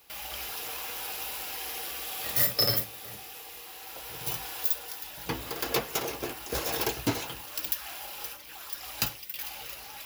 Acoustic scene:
kitchen